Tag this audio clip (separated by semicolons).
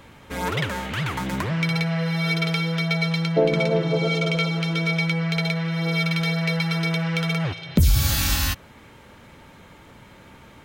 bgm; fast; intro; music; theme